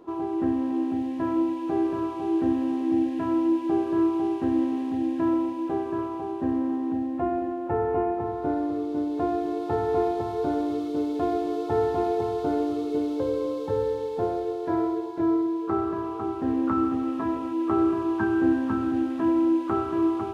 Wonderful - Calm Beautiful Piano Loop
This is a favorite of mine. A calm atmospheric piano loop that you can just chill out listening to. Use it in vlogs, or any other type of videos. Can be used in games too of course, only your imagination sets the limits. Enjoy!
atmospheric, warm, soft, ambient, calm, melodic, video, chill, loop, spacey, piano, beautiful, chillout, vlog